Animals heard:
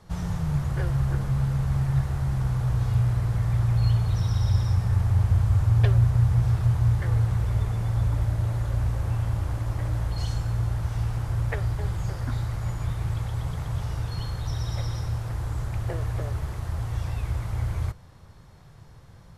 Eastern Towhee, Gray Catbird, Song Sparrow